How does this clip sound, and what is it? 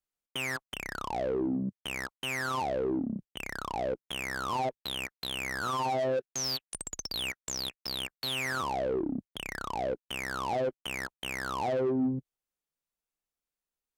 tb-03 40bpm C-note
Sampled from my Roland tb-03. C-notes at 40bpm, with the built-in distortion turned up and a lot of knobs tweaked.
303, tb-03, bassline, acid, synth, bass, loop